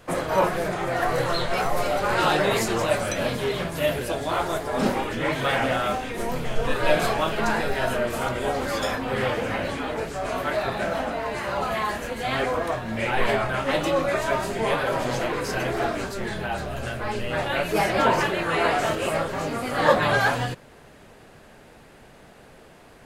Taken at about 4pm on a Saturday at a popular Mexican restaurant on Palm Canyon Drive in Palm Springs, CA. I used a Tascam DR-07MK2 recorder.